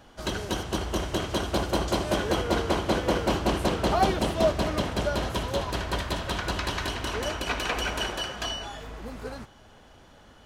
construction site pile driver rubble nearby arabic voices1 Gaza 2016
site, piledriver, construction, pile, driver, rubble